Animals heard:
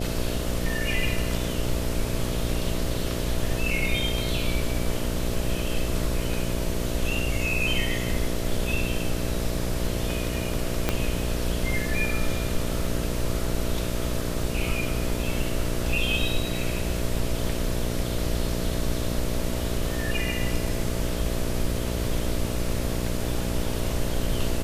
American Robin, Ovenbird, Wood Thrush